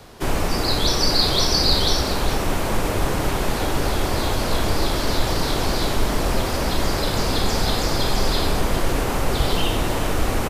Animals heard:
Common Yellowthroat, Ovenbird, Red-eyed Vireo